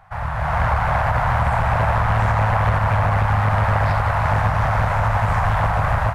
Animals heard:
Eastern Towhee